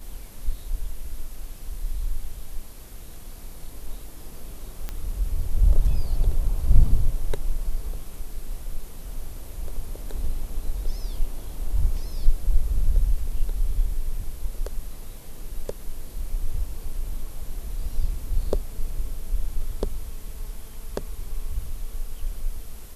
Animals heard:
Eurasian Skylark, Hawaii Amakihi